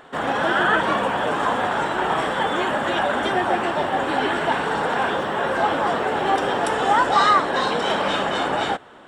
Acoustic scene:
park